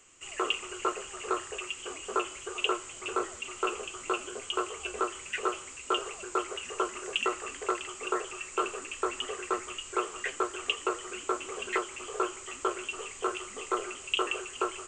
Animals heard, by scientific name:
Boana bischoffi, Boana faber, Leptodactylus latrans, Sphaenorhynchus surdus